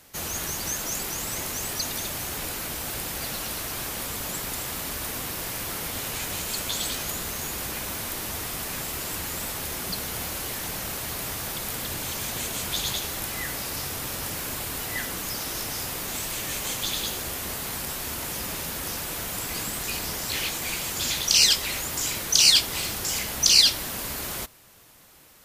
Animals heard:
White-browed Sparrow-Weaver